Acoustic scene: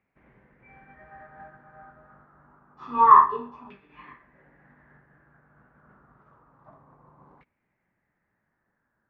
elevator